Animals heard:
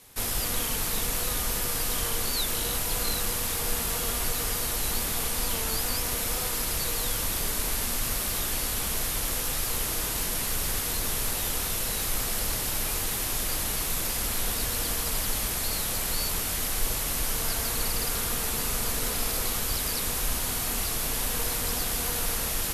Eurasian Skylark, Hawaii Amakihi